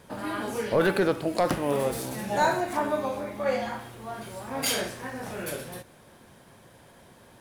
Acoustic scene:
crowded indoor